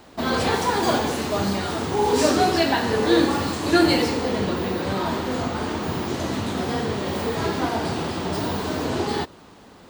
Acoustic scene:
cafe